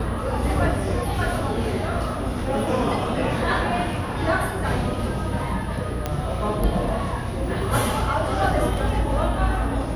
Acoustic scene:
cafe